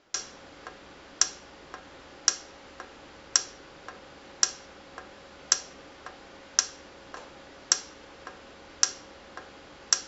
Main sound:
valve